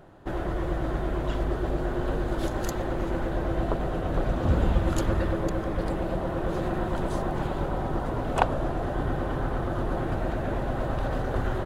Budapest Metro Line 2. The subway cars recorded in higher quality by MP3 player.